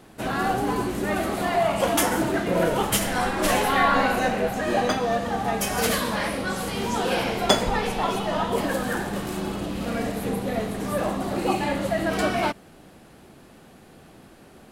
som ambiente do starbucks (cafeteria)